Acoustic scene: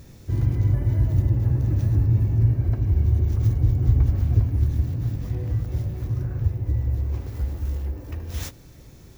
car